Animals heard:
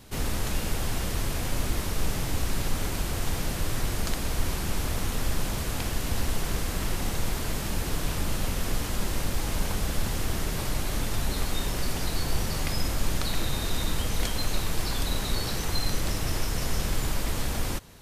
Winter Wren